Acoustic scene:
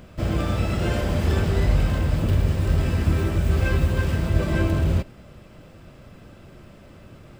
car